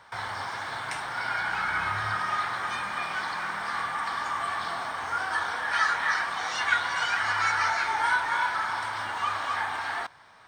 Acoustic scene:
residential area